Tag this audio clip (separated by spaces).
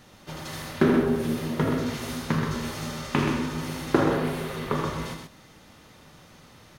clang steps stairs foot walking metal footsteps metallic